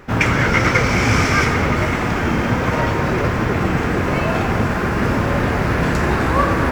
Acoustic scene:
street